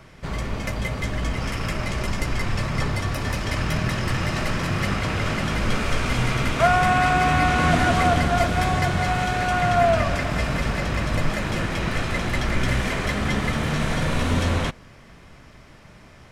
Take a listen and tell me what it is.
Panelaço Fora Bolsonaro no centro de Belo Horizonte 29/03/20
Against Bolsonaro, people bang pans and scream at the windows of their apartments at night in downtown Belo Horizonte.
13th Day of protests in face of the crisis triggered by the Brazilian president after his actions while COVID-19 spreads across the country.
Recorded on a Zoom H5 Recorder.
antifa, corona, covid19, fora-bolsonaro, pans, protest